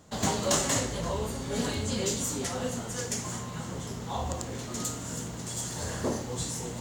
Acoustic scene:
cafe